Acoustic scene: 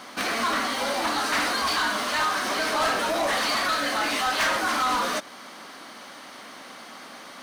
cafe